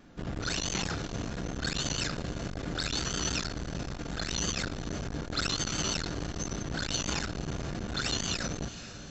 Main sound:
slide rail